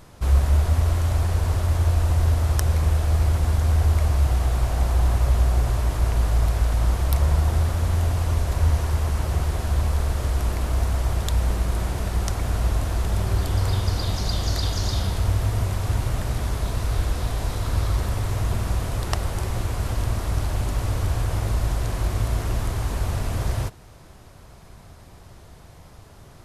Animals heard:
Ovenbird